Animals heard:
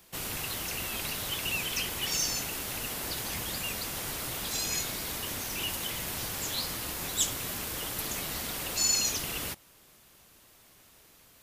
Gray-backed Camaroptera, Speckled Mousebird